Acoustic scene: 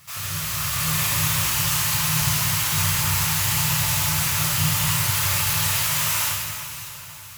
restroom